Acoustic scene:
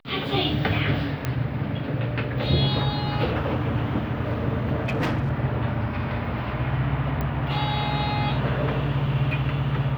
bus